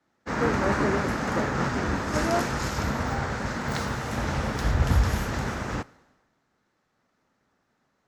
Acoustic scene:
street